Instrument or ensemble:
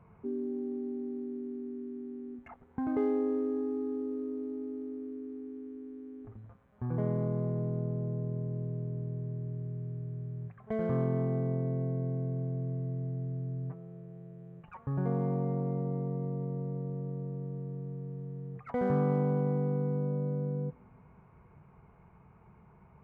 electric guitar